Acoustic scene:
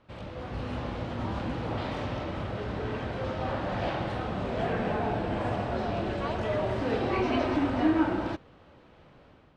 crowded indoor